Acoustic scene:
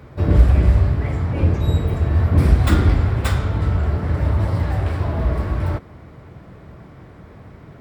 subway station